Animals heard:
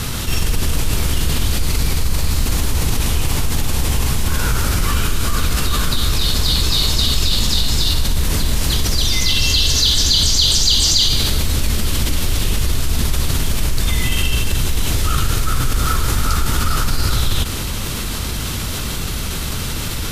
American Crow, Mourning Warbler, Ovenbird, Wood Thrush